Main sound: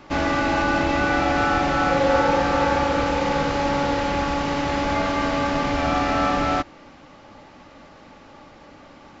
fan